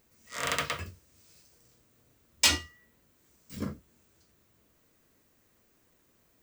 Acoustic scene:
kitchen